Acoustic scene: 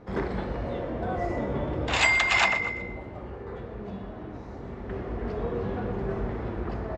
cafe